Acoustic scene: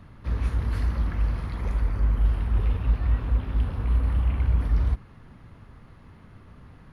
park